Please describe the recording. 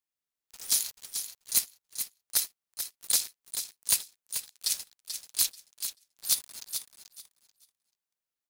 Holding about half a dozen coins in my hand, and tossing them in the air slightly.
coin, coins